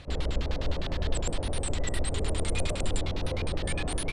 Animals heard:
Yellow-backed Oriole, unidentified bird